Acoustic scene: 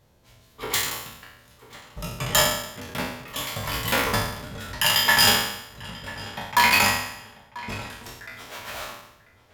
kitchen